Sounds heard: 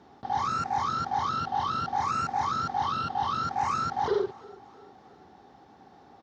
alarm